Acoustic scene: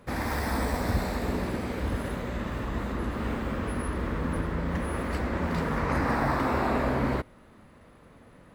residential area